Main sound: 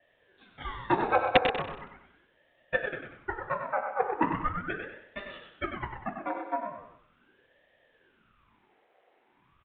laughter